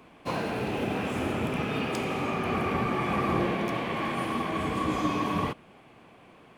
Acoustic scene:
subway station